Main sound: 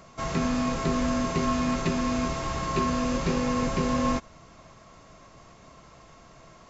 slide rail